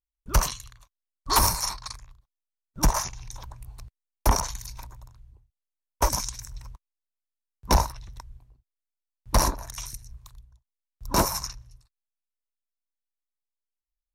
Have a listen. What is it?
Hit sound
gore, hit, hurt, meat